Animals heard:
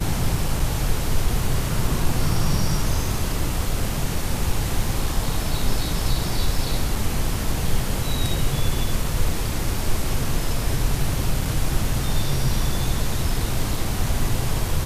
Black-capped Chickadee, Black-throated Green Warbler, Ovenbird